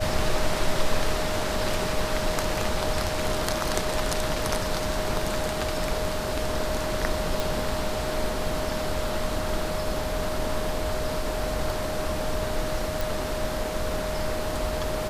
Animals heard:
Unknown